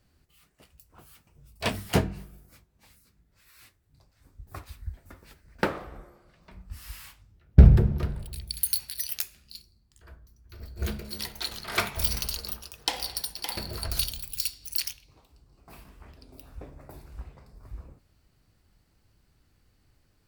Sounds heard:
door open close, footsteps, keychain